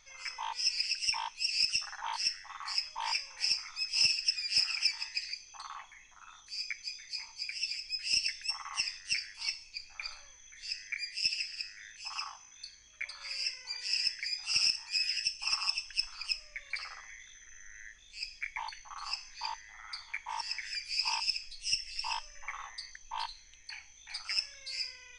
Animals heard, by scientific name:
Dendropsophus minutus, Dendropsophus nanus, Phyllomedusa sauvagii, Physalaemus albonotatus, Pithecopus azureus, Scinax fuscovarius